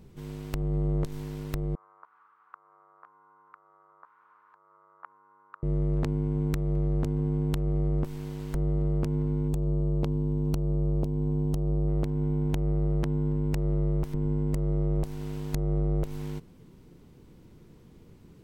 EM magnetic valve04
electromagnetic scan of a magnetic valve opening and closing in a 4 step pattern with interruptions through noise. sounds a lot like synthesized sound.